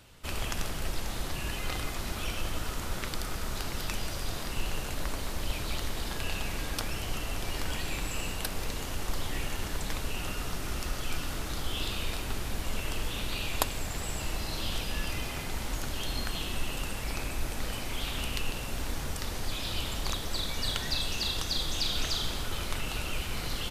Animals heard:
American Crow, American Robin, Ovenbird, Red-eyed Vireo, Unknown, Wood Thrush, Yellow-rumped Warbler